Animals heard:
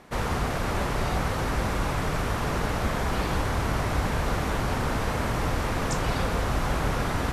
unidentified bird